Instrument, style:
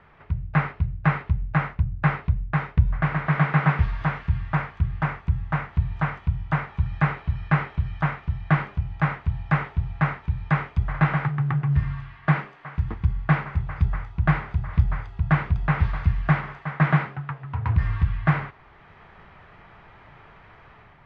drum kit, rock